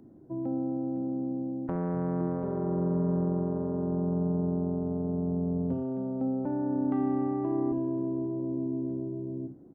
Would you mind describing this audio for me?
Song2 RHODES Do 4:4 120bpms
120, beat, blues, bpm, Chord, Do, HearHear, loop, Rhodes, rythm